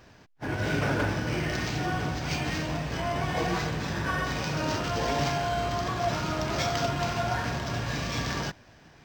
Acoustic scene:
crowded indoor